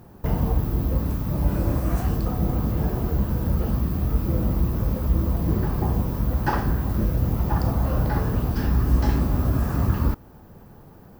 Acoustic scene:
residential area